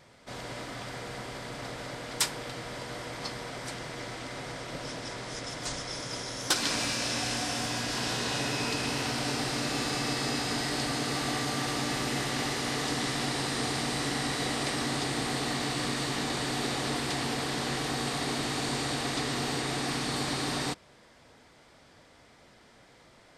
2 of 2 variations of recording a slurpy machine in action with my trusty DS-40 in a convenience store.
field-recording, interior, machine, store